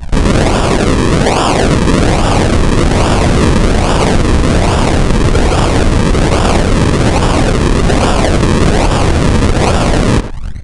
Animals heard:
Hermit Thrush